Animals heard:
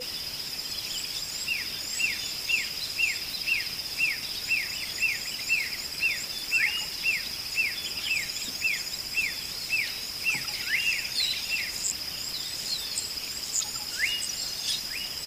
Black-backed Puffback, Slate-colored Boubou